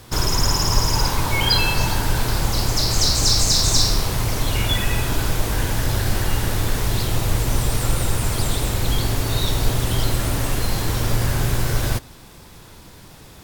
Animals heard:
Black-and-white Warbler, Blackburnian Warbler, Ovenbird, Pine Warbler, Rose-breasted Grosbeak, Wood Thrush